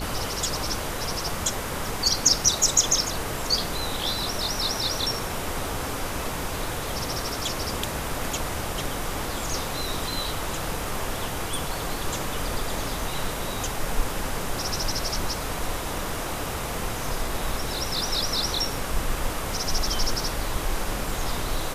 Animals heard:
MacGillivray's Warbler, Mountain Chickadee, Wilson's Warbler